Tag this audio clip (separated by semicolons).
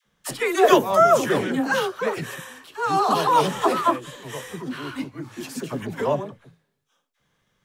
spot; vocal